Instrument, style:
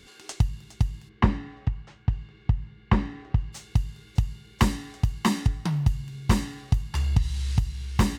drum kit, pop